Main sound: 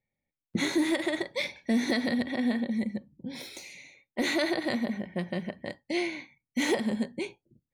laughter